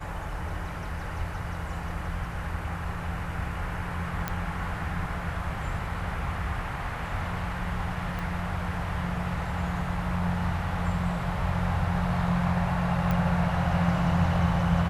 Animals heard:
Black-capped Chickadee, Northern Flicker